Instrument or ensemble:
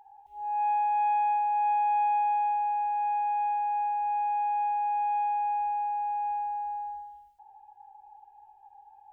alto saxophone